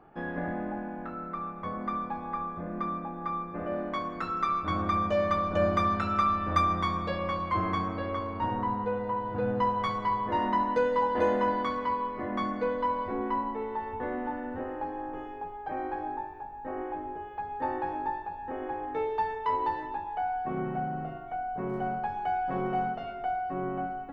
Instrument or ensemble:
solo piano